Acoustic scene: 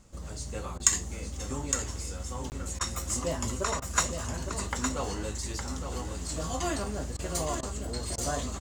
restaurant